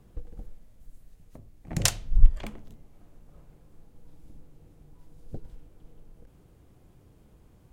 1. Door handle
Door handle opening
door, handle